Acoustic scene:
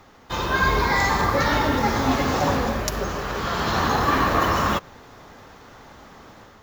park